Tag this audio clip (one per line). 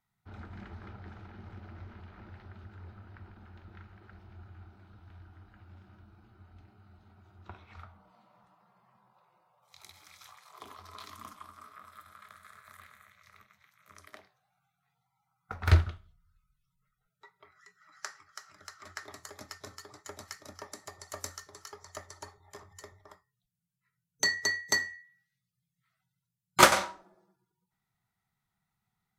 boil
coffee
cup
household
kitchen
pour
short
sink
spoon
stir
throw
water